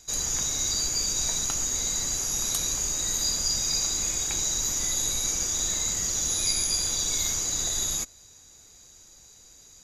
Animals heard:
Hauxwell's Thrush